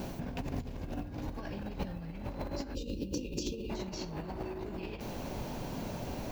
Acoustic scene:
bus